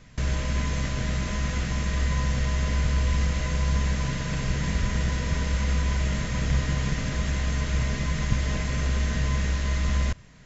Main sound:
fan